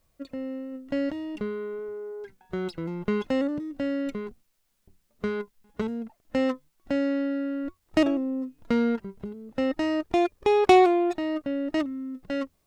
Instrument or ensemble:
acoustic guitar